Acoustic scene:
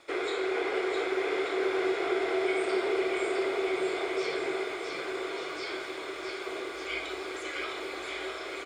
subway